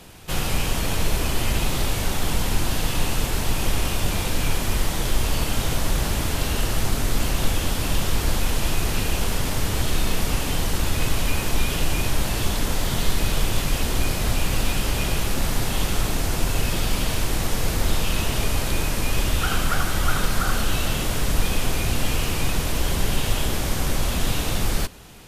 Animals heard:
American Crow, Ovenbird, Red-eyed Vireo, Tufted Titmouse